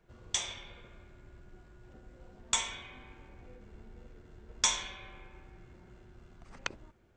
me knocking on a metal column